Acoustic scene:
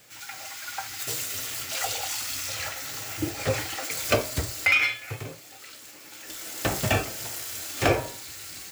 kitchen